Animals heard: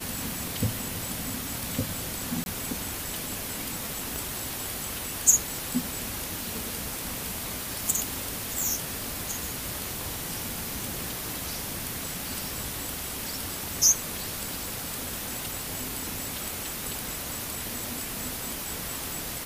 Speckle-fronted Weaver